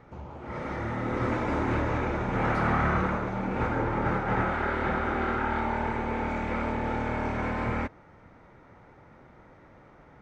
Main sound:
jackhammer